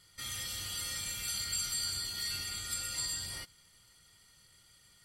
I found a set of bells somewhere and decided to record myself ringing them. I do not remember the context or where the bells were found, but they were beautiful in a strange and magical way. Someone's phone starts ringing at the end which was hilarious.